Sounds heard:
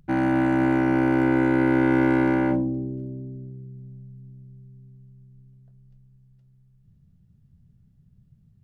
bowed string instrument, musical instrument, music